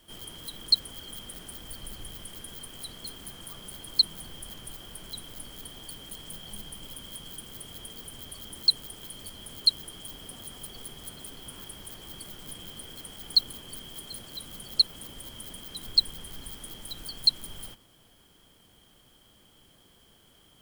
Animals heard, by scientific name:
Tessellana tessellata